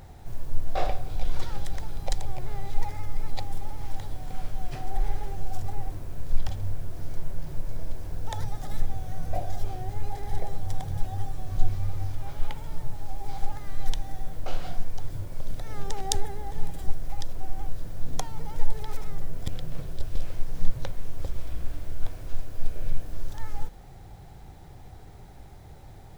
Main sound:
mosquito